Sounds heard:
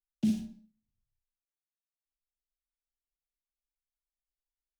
snare drum, drum, percussion, musical instrument, music